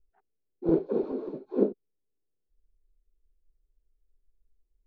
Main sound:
sniff